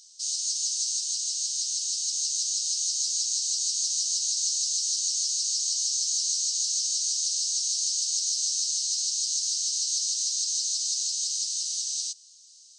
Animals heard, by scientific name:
Neotibicen tibicen